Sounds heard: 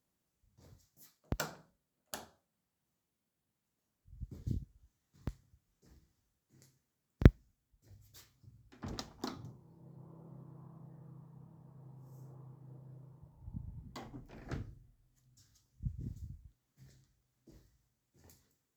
footsteps, light switch, window open close